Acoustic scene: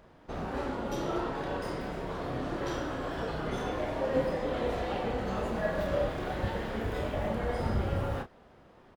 crowded indoor